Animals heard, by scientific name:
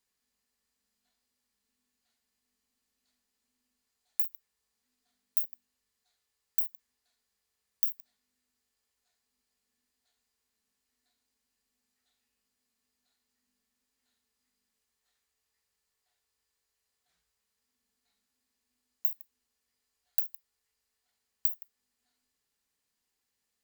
Isophya lemnotica